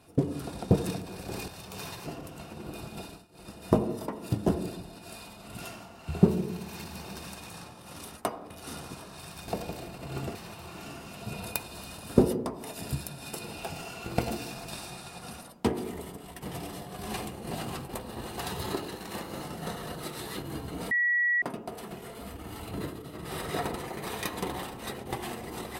elevator moving scraping metal sliding
sounds recorded on zoom h2n, edited in audacity.
descending, friction, grinding, lift, metallic, scraping, scuff, slide